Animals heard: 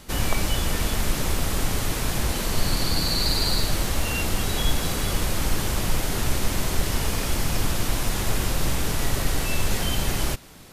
Hermit Thrush, Pine Warbler